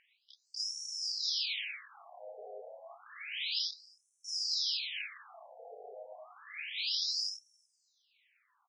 groove loop 7
i think most of thease are 120 bpm not to sure
1, groove, guitar, hardcore, heavy, loops, metal, rock, rythem, rythum, thrash